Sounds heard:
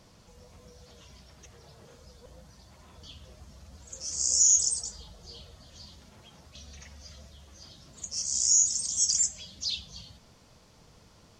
bird vocalization and bird call and bird song, bird, wild animals, animal